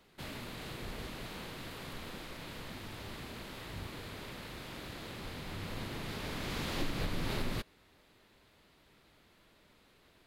"Cape Spartel" is the place where the Mediterranean sea meets the Atlantic ocean. The water dug caves into the rock of the coast : where this recording took place.
Zoom H2 + Soundman OKM II
Cape Spartel, Morocco - january 2011